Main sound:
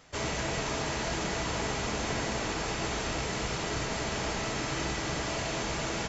fan